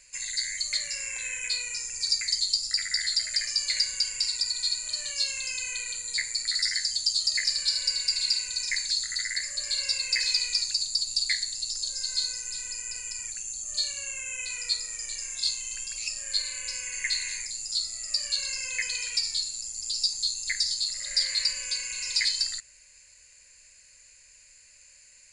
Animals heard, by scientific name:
Dendropsophus minutus, Dendropsophus nanus, Physalaemus albonotatus, Pithecopus azureus